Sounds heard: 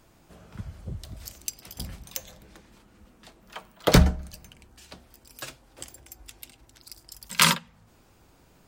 door open close, footsteps, keychain